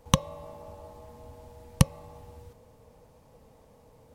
bass guitar pitch2
hitting the neck of the bass guitar with my hand (pitch manipulated)
bass, guitar, manipulated, MTC500-M002-s14, pitch